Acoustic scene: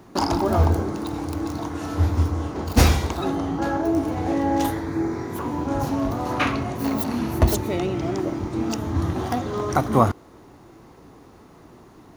cafe